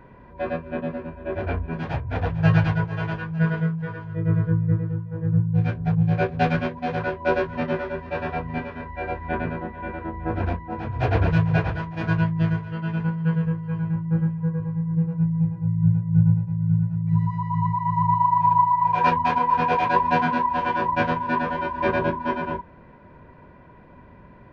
CWD LT Sferi collab
A layer from "Within Alien Ocean Biome" track, recorded by Sferi.
ambience, ambient, atmosphere, cosmos, dark, deep, drone, epic, fx, melancholic, pad, science-fiction, sci-fi, sfx, soundscape, space